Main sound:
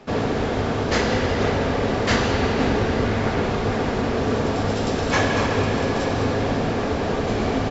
fan